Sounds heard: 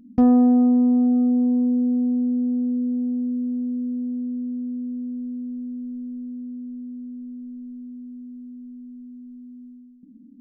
bass guitar, guitar, plucked string instrument, musical instrument, music